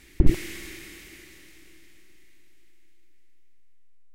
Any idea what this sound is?
batterie 1 - hard weirdness 4
BATTERIE 01 PACK is a series of mainly soft drum sounds distilled from a home recording with my zoom H4 recorder. The description of the sounds is in the name. Created with Native Instruments Battery 3 within Cubase 5.
drum-hit, mellow, percussion, short, soft